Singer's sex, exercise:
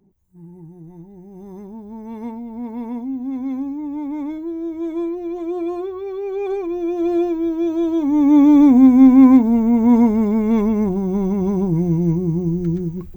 male, scales